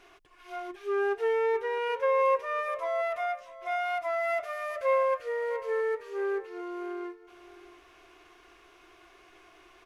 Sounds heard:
wind instrument and woodwind instrument, musical instrument, music